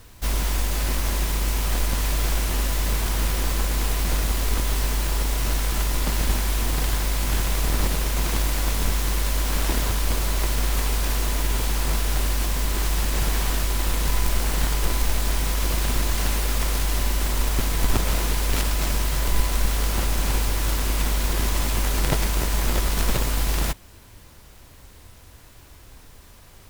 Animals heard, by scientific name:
Phaneroptera nana